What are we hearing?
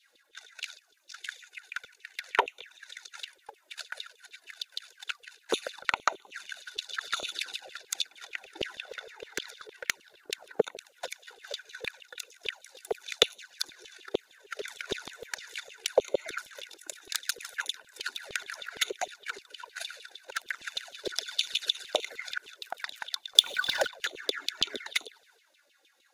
A long stereo mix of all the wacky desktop sounds. I have absolutely no idea what this can be used for :)
household, mad, effects, crazy, long, multiple, sounds, desktop, noise, mix, weird, workshop, stereo